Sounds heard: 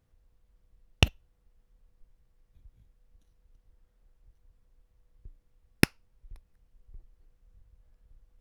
tap